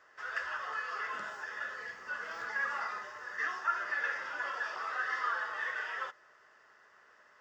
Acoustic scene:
crowded indoor